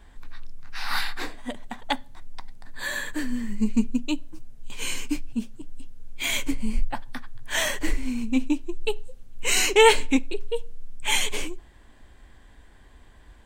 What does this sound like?
Me giggling insanely.